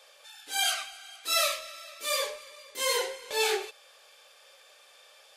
DISCO STRINGS
Some disco hit strings in 6 different keys